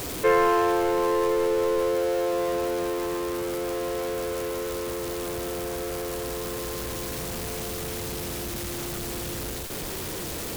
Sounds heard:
piano, keyboard (musical), musical instrument, music